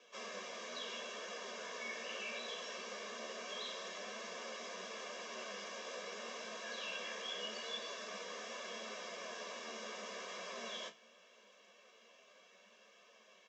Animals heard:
Blue-headed Vireo, Swainson's Thrush